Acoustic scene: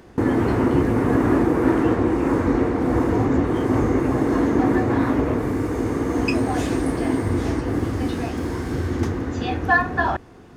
subway